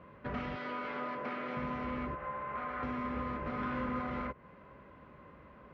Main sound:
slide rail